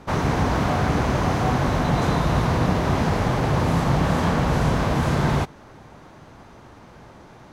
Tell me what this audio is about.
180623 AMBIÊNCIA URBANA 01 60s
Urban ambience normalized to -3dB.